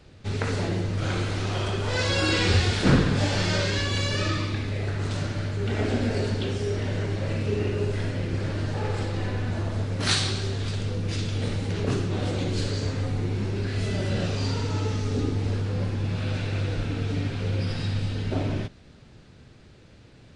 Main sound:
speech